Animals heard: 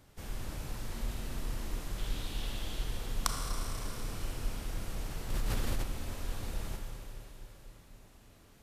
Red-eyed Vireo